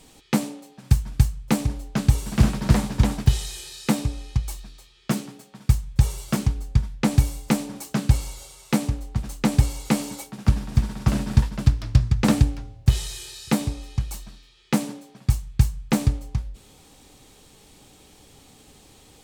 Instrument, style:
drum kit, funk